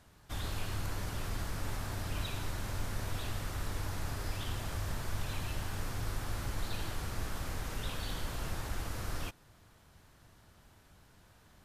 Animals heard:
Red-eyed Vireo